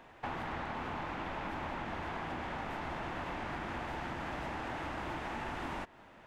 STE-041 walking through tunnel
Walking through a large tunnel while cars drive through.
car, drive, reverberation, city, reverb, echo, tunnel